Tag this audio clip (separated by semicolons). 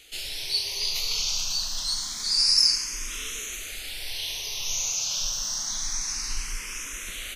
birds; countryside